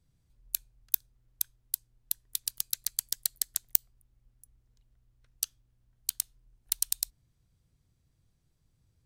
Ratchet being handled, recorded with a neumann tlm103
metal, sound, studio